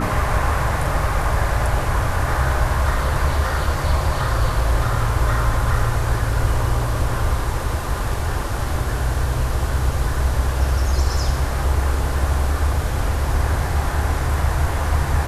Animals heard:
American Crow, Chestnut-sided Warbler